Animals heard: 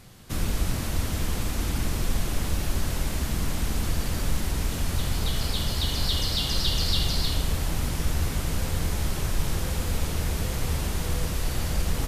Dark-eyed Junco, Mourning Dove, Ovenbird